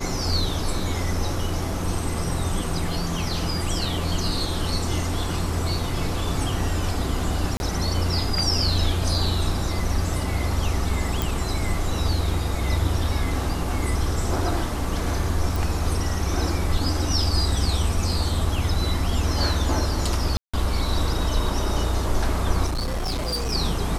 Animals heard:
Rufous-collared Sparrow, Yellow-faced Grassquit